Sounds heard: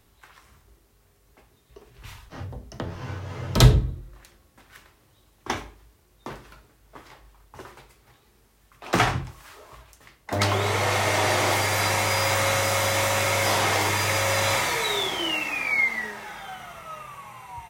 door open close, footsteps, vacuum cleaner